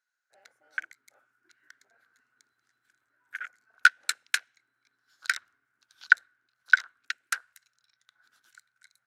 Papaya sound
Counter attendant at a Mexican market cutting a papaya.
cooking, cutting, food, fruit, papaya, prep, skinning